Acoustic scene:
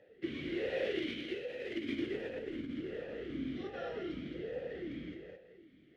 residential area